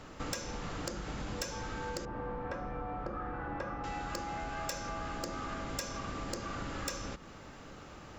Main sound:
valve